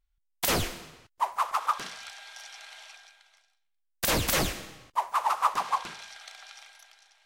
Grappling gun firing, followed by whipping sounds, and finished with a hit and tape winding noise.